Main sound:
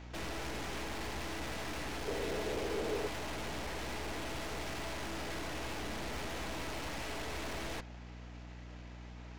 fan